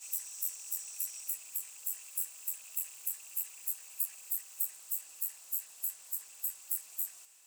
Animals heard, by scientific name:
Conocephalus fuscus